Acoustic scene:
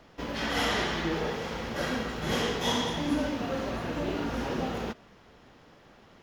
restaurant